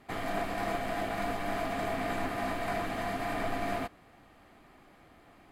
multi kitchen machine
Raw multifunction kitchen machine sound from start to finish, on/off clicks and iddle beep sound. Captured in a middle size kitchen (some reverb) with zoom H4n. Normalized/render in Reaper.